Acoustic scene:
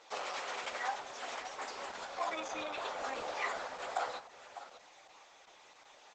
bus